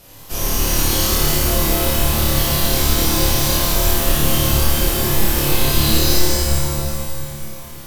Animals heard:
Black-throated Blue Warbler, Chestnut-sided Warbler, Hermit Thrush, Ovenbird, Red-eyed Vireo